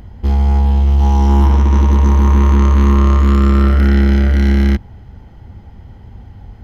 drone key-d
Slow drone played on a didgeribone, a sliding type didgeridoo.
Studio-Projects B-1 -> Sound Devices 722 -> slight processing including limiting in adobe audition.
didgeribone, didjeridu, drone, didgeridoo, d